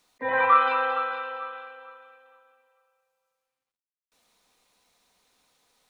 ui sound 5
large piano arpeggiation
application, chord, computer, harmonic, interface, menu, option, piano, ui, warning